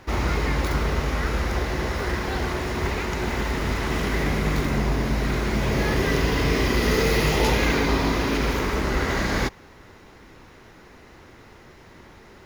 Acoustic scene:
residential area